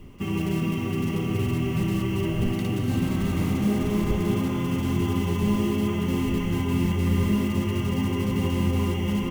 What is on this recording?
Mystery of the Dark Forest
ambience, atmosphere, choir, dark, guitar, music, mysterious